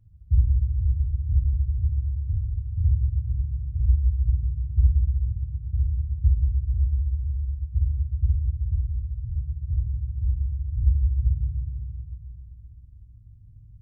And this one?
Footsteps Wood Floor Slow Male Heavy
Floor, Office, Footsteps